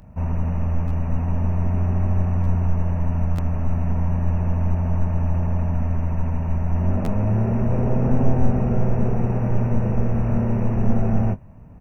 This is frim the machine room for a water jet system with many nozzles. A computer dirigates the dancing water cascades, which vary from 1 meter high to more than 15 meters. A ver complicated servo system decides when a nozzle operates: direction, time, pressure, nozzle number are components. The spinning sound you hear is from one of many water jet pumps, which idle most of the time, while they suddenly must work at maximum speed. The water jet playing use idling pumping so that pressure can rise momentarily. This is a pygmee water jet player compaared to those in Las Vegas, but the principles are the same.